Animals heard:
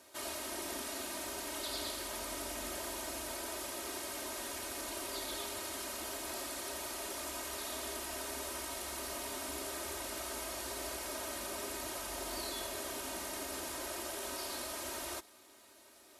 American Goldfinch, Red-winged Blackbird